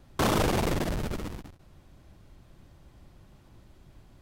Simple retro video game sound effects created using the amazing, free ChipTone tool.
For this pack I selected the BOOM generator as a starting point.
I tried to stick to C as the root note. Well, maybe not so much in this one..
It's always nice to hear back from you.
What projects did you use these sounds for?
arcade, shot, weapon, lo-fi, cannon, gun, retro, bang, boom, classic, video-game, eightbit, explode, grenade, bomb, explosion, 8-bit, explosive, abstract, artillery, shooting, projectile, detonation, impact, missile, battle